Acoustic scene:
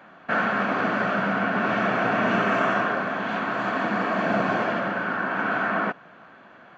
street